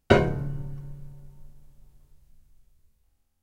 Some paper towel wrapped around piano strings, recorded with Tascam DP008.
Corde grave de piano enroulée dans du papier essuie-tout et frappée de manière traditionnelle par un marteau ! Captés en stéréo par les micros du brave Tascam DP008.
piano, prepared